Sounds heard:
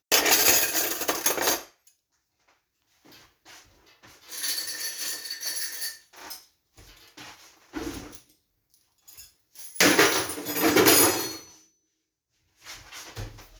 cutlery dishes, footsteps, keychain